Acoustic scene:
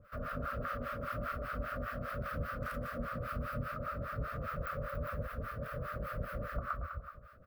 residential area